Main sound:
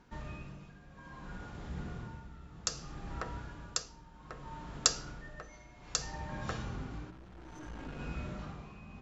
valve